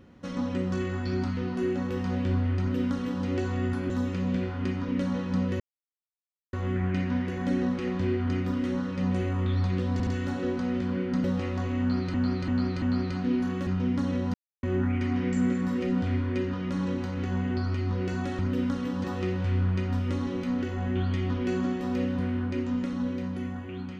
A soft F# suspended (4) arpeggio ideal for lounge, ambient or similar kinds of music or special moments in films.
The arpeggio was played by me, but the sound is actually a preset from the Kurzweil SP4-7 with slight modifications.
Recorded with Sony Sound Forge Audio 10 using the Focusrite Scarlett 2i2.
Loop it as you need/want.